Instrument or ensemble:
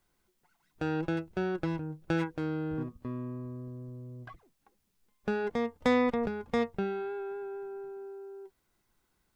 acoustic guitar